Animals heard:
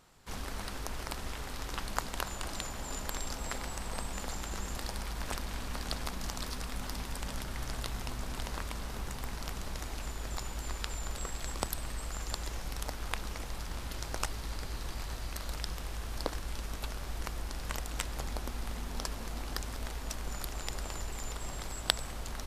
Golden-crowned Kinglet, Ovenbird